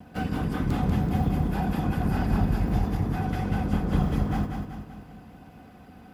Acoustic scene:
car